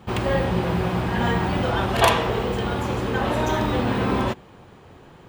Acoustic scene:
restaurant